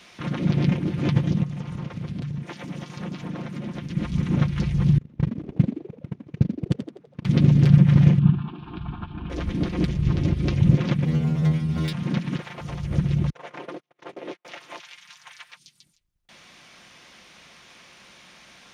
synthesized data soundscape, ghosts in the machine
computer, data, machine